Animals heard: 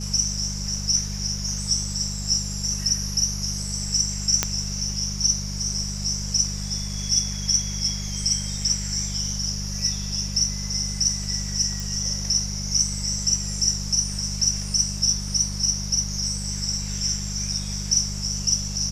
Amazonian Grosbeak, Black-faced Antthrush, Buff-breasted Wren, Cinnamon-throated Woodcreeper, unidentified bird